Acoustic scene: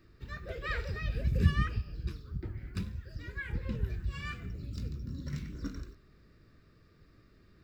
park